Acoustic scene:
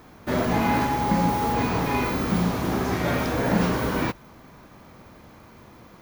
cafe